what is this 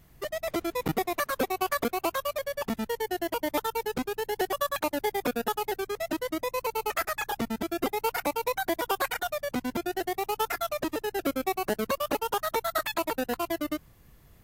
Strange Loop
crazy, experimental, loop, loops, psychedelic, synth